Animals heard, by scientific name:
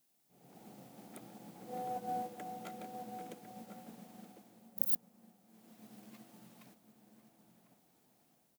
Odontura macphersoni